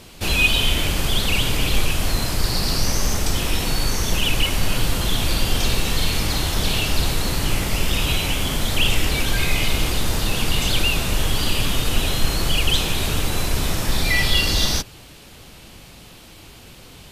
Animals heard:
Black-throated Blue Warbler, Black-throated Green Warbler, Eastern Wood pewee, Ovenbird, Red-eyed Vireo, Wood Thrush